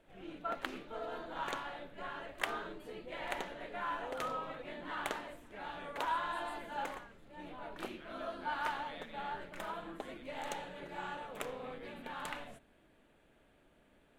Rise Up: Sea-Tac Airport Travel Ban/Immigration Protest
"We've got to rise up, keep our people alive, gotta come together..."
Field/protest recording
Sea-Tac Airport (Seattle, WA, USA)
Immigration/Travel Ban Protest
1/28/2017?
This first recording comes from a bit later in the evening, people had been demonstrating in various ways for hours.
If anyone has pointers for the origins of this song/chant, I would love to learn more.
I will note that after this song, there was some discussion about appropriation of chants/protest music. I don't think it was about this song presented in the bulk of this recording, but one that was briefly sung after. I kept in a snippet at the end where someone can be heard suggesting a different song for this reason.
Source:
DPA 4060 mics (used as binaural) -> Sound Devices 702
song, chant